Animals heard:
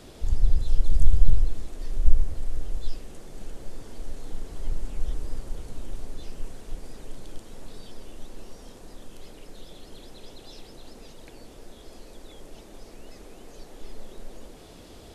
Eurasian Skylark, Hawaii Amakihi